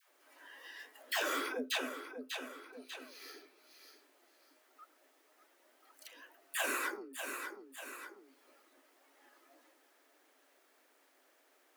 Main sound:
cough